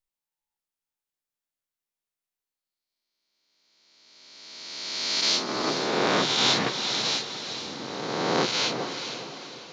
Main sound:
sniff